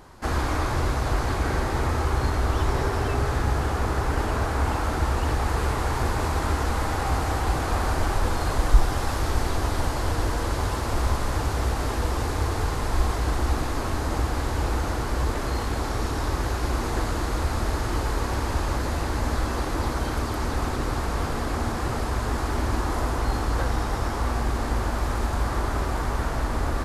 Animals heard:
Eastern Towhee, Swamp Sparrow